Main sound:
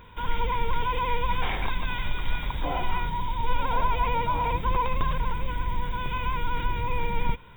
mosquito